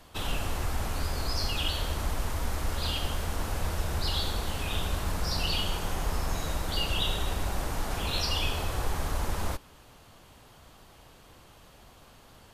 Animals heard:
Black-throated Green Warbler, Red-eyed Vireo